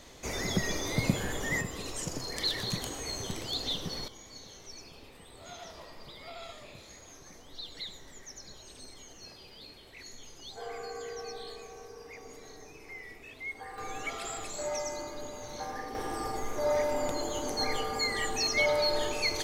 This is a short clip that can be used to establish a setting for a small old style village.
village, town, setting, design, background, foley, sound, theater